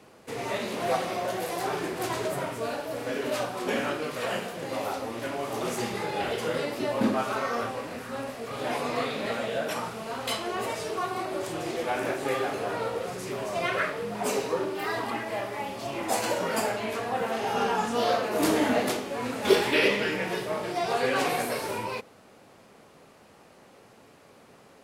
Gilroy Diner Ambience During Brunch
Taken at Longhouse Restaurant in Gilroy, CA.
breakfast, brunch, cafe, diner, dining, family, food, restaurant, silverware